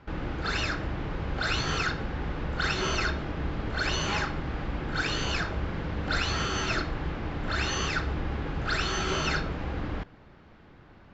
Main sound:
slide rail